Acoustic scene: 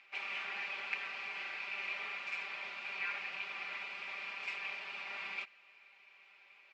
subway